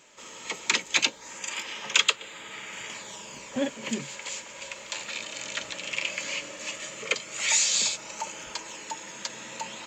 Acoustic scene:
car